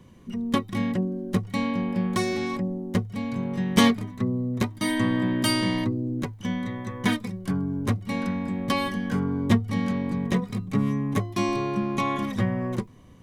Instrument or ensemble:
acoustic guitar